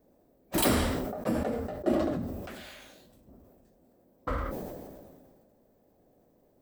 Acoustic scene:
kitchen